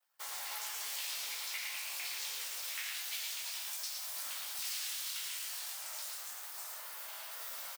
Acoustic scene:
restroom